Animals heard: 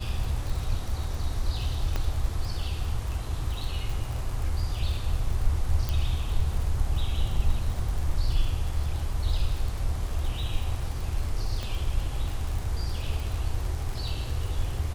Ovenbird, Red-eyed Vireo